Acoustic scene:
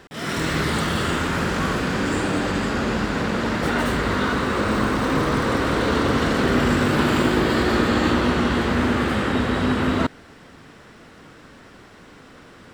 street